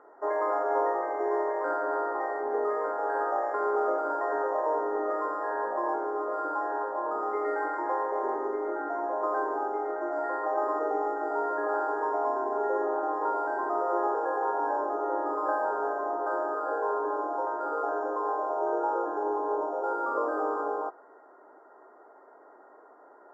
Generative Ambient Sine Bells [100bpm] [D Sharp Major]
free, meditative